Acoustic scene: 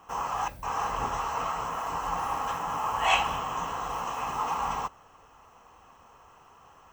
park